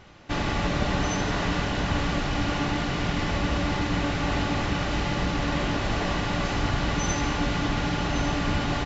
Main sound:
fan